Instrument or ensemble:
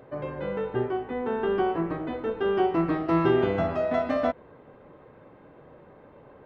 solo piano